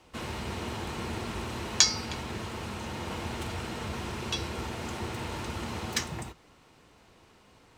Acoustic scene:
kitchen